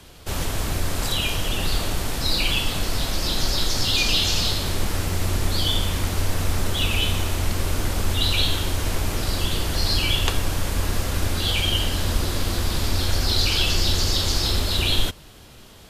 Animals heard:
Ovenbird, Red-eyed Vireo